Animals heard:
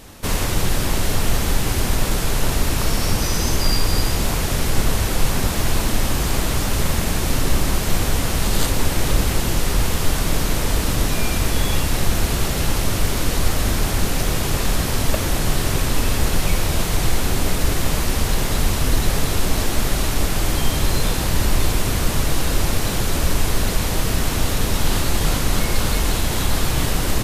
Black-throated Green Warbler, Hermit Thrush, Unknown